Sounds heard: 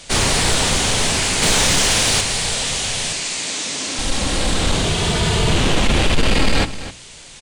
ocean, water